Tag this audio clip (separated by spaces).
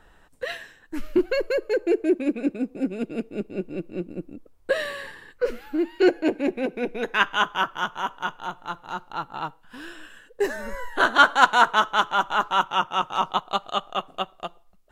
macbeth evil-laugh wicked shakespeare witch cackle voice